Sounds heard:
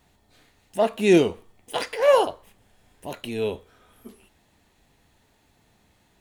male speech and man speaking, speech, human voice